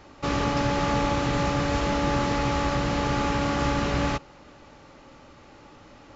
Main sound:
fan